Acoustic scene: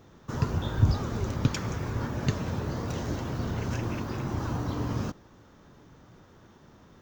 park